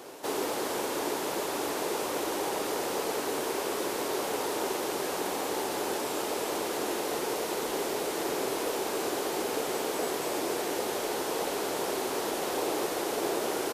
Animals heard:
Golden-crowned Kinglet